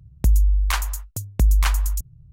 130 super vintage drums 03
old school vintage drum
club, drums, free, phat, vintage